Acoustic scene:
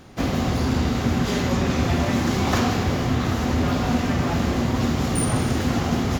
subway station